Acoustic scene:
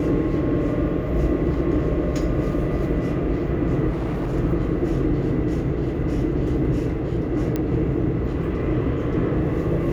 subway